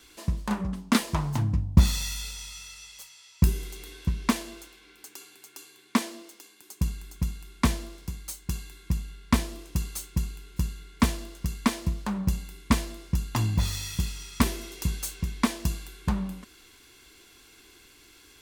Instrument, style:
drum kit, pop